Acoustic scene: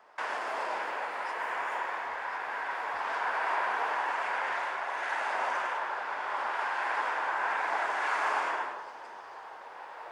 street